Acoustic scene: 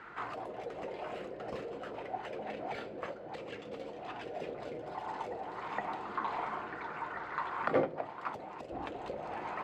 kitchen